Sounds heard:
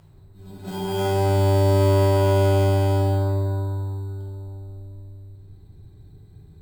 bowed string instrument, musical instrument, music